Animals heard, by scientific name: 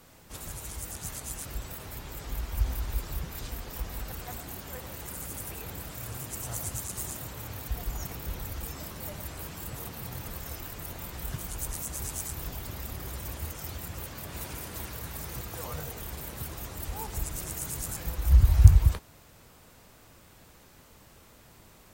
Pseudochorthippus parallelus